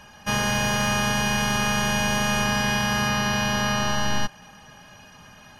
The 100% genuine and original HTX sound in stereo :P
3 merged samples featuring 21 group-panned notes with portamento and plenty dialed up effects like chorus, delay and reverb, everything except external panning and volume-ramps are coming straight out of the X-station.
Rumor has it that the core of the original THX-sound actually was programmed in Csound in case you want to recreate the original. A google search will give you the right pointer.
movie, cinematic, film